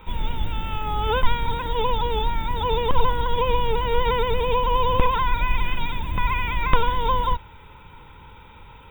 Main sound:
mosquito